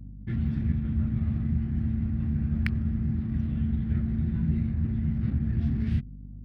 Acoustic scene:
bus